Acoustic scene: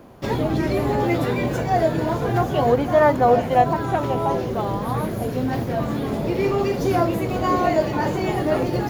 crowded indoor